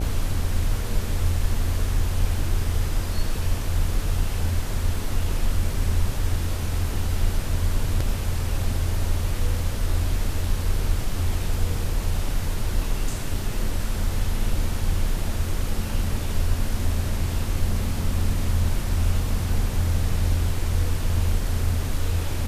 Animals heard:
Black-throated Green Warbler